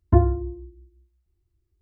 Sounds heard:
bowed string instrument, musical instrument, music